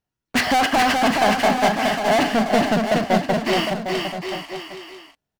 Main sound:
laughter